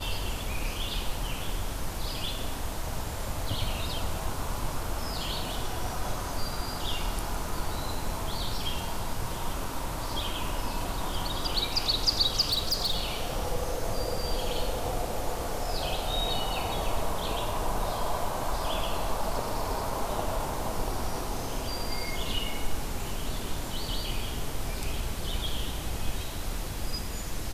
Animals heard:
Black-throated Blue Warbler, Black-throated Green Warbler, Hermit Thrush, Ovenbird, Red-eyed Vireo, Scarlet Tanager